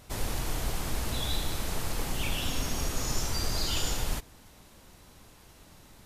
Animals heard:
Black-throated Green Warbler, Red-eyed Vireo, Unknown